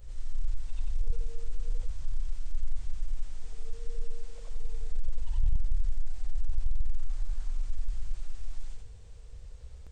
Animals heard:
Hawaiian Petrel